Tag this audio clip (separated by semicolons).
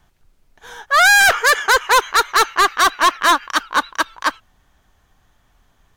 laughing; laughter; laugh; woman; female; giggle